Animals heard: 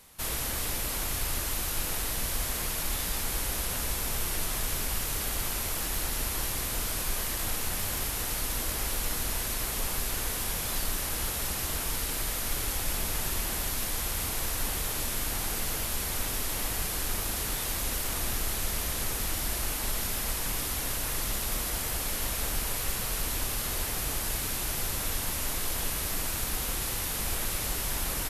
Hawaii Amakihi